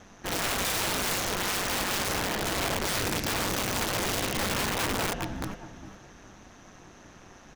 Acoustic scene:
restaurant